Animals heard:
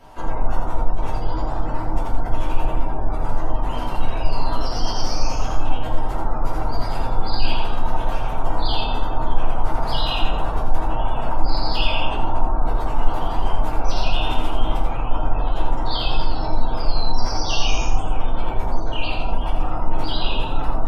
Black-throated Blue Warbler, Eastern Wood pewee, Red-eyed Vireo, Scarlet Tanager